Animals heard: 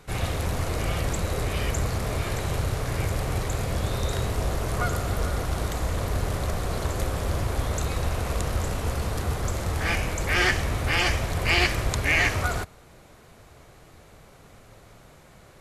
Canada Goose, Mallard, Northern Cardinal, Red-winged Blackbird